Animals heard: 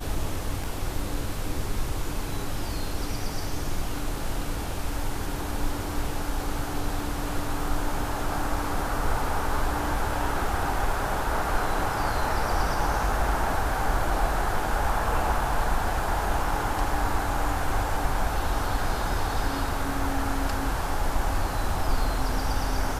Black-throated Blue Warbler, Ovenbird